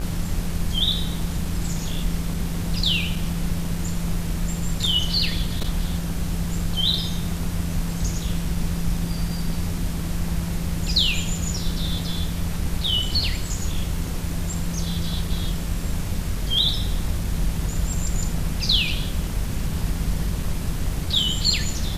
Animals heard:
Black-capped Chickadee, Black-throated Green Warbler, Blue-headed Vireo